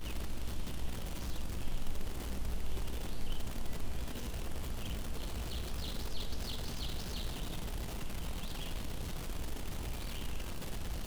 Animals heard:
Ovenbird, Red-eyed Vireo